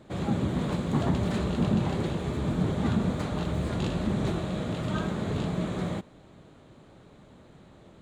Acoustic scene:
subway